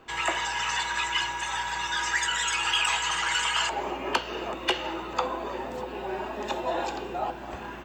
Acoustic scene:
cafe